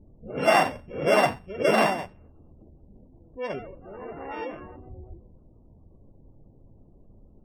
Sound is recorded during a wedding party
A, cheers, crowd, field-recording, four, Hurray, people, round, Sweden, times, wedding